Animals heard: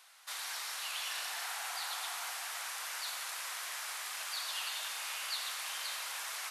American Goldfinch, Red-eyed Vireo